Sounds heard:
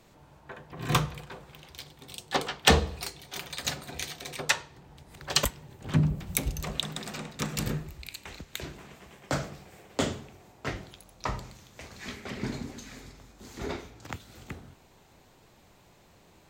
door open close, footsteps, keychain